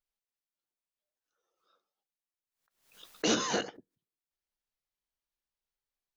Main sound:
cough